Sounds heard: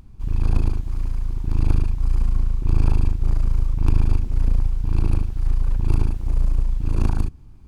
purr, cat, domestic animals and pets, animal